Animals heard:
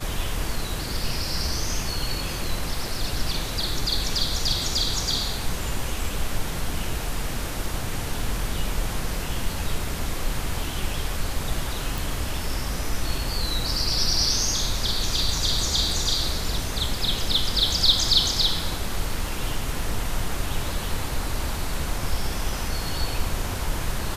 Black-throated Blue Warbler, Black-throated Green Warbler, Blackburnian Warbler, Ovenbird, Red-eyed Vireo